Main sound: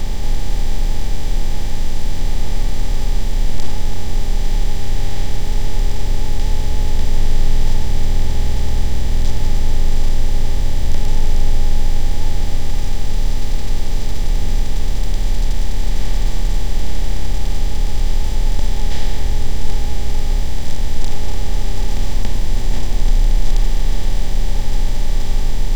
mosquito